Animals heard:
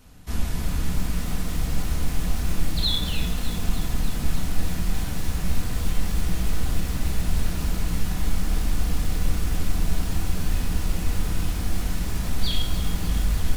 Blue-headed Vireo, Red-breasted Nuthatch